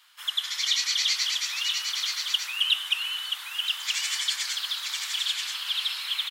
Recorded with Zoom H2 at 7:30 am. Near street-noice with several birds
morning, graz, 6channel, birds, garden